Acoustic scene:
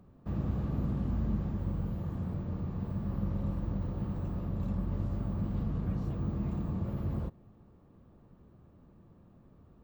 bus